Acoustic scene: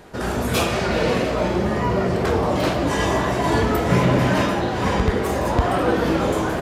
restaurant